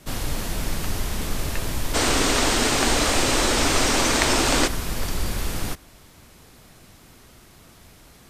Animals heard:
Brown Creeper